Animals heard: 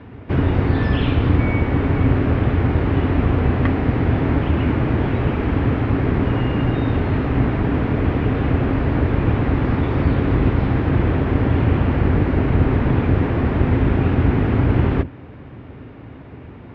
Hermit Thrush, Red-eyed Vireo